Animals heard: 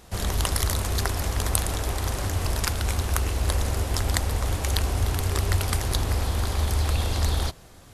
Ovenbird